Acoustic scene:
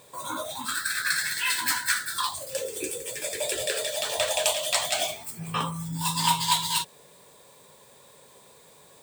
restroom